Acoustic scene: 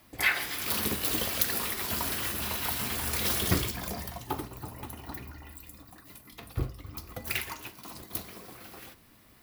kitchen